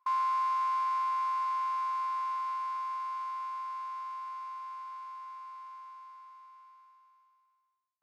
73 C6 Sine, hand made
Some C6 1046.50Hz sine drawed in audacity with mouse hand free, with no correction of the irregularities. Looping, an envelope drawed manually as well, like for the original graphical "Pixel Art Obscur" principles, (except some slight eq filtering).
audacity, beep, C6, computer, electronic, experimental, glitch, handfree, harsh, lo-fi, mouse, noise, sine, sine-wave, waveform